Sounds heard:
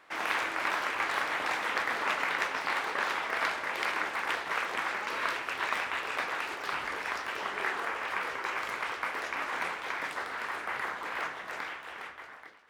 applause, cheering, human group actions